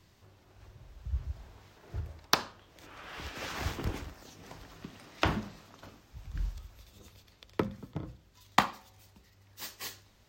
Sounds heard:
footsteps, light switch